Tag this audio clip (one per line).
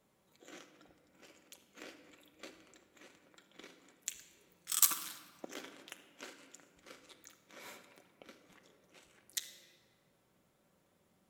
crunchy
OWI
chewing
crisps
dry-food
sfx
chips
sound-effect
eating